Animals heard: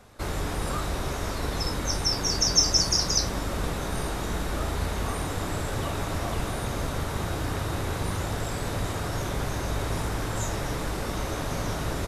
Slate-throated Redstart